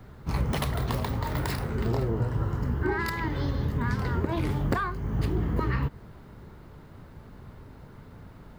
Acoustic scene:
park